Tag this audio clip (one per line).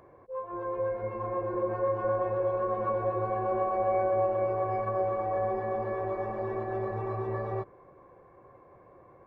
terror
spooky
horror
thrill
sound
dark
violin
ambient
sinister
creepy
strange
scary
weird